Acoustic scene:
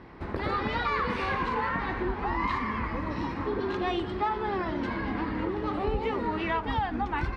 park